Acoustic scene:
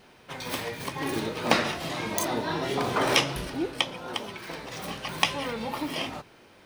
restaurant